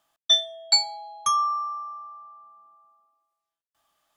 Playing glockenspiel from Sample Science Player V.2.
cute, glockenspiel, music, notes, play